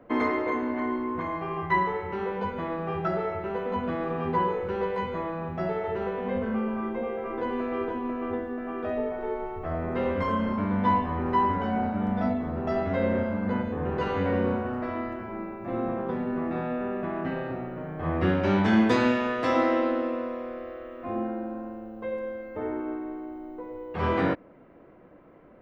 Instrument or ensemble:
solo piano